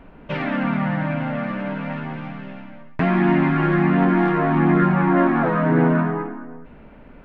nice wave
i was fiddling around with an analog synth that went into a peavey km50 keyboard amp and i made this sound
it has loads of pitch editing giving it the house-ey feel to it and i think it was an fmaj5/9 chord with extra 6ths and 4ths
and this one is just a bit longer than the other one
techno, house